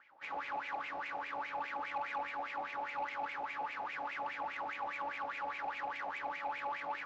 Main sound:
fan